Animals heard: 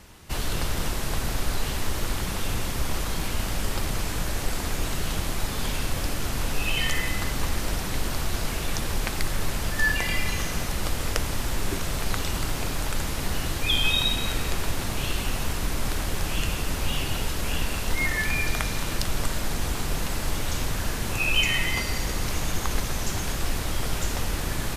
Black-throated Green Warbler, Eastern Chipmunk, Great Crested Flycatcher, Red-eyed Vireo, Wood Thrush